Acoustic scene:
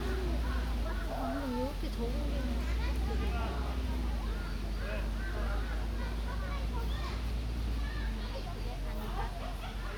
park